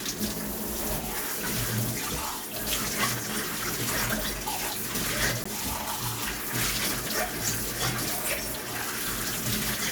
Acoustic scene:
kitchen